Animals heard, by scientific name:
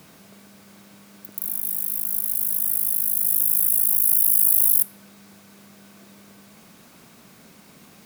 Orchelimum nigripes